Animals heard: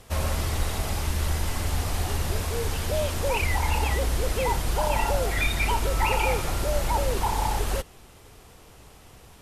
Red-eyed Dove, Ring-necked Dove